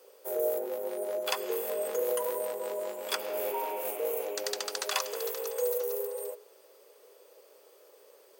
Skyrunner-The Timelab
This is a seamlessly looping soundscape I made for a competition.
Making it I had a mysterious place in mind where time itself is forged, developed or altered.
By delphidebrain:
By 3bagbrew:
By Martineerok:
Clock bell
By timgormly:
Thank you guys.
I hope someone finds it useful someday.^^
cheers
Skyrunner